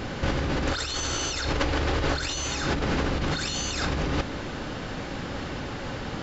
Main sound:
slide rail